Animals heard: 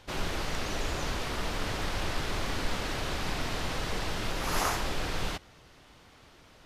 American Redstart